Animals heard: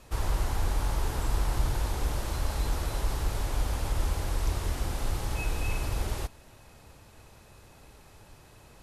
Tufted Titmouse